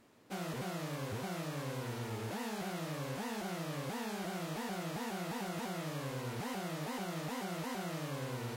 No juice sound.
blender, audio, sound, juice, empty